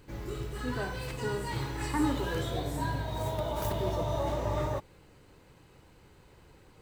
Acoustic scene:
restaurant